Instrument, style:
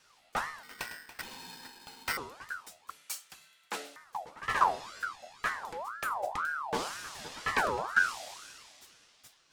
drum kit, pop